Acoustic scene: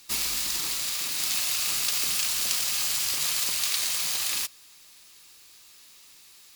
kitchen